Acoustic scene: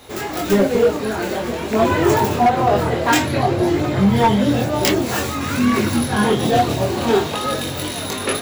park